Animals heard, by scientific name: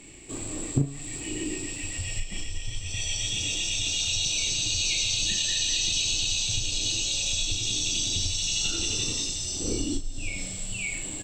Neotibicen tibicen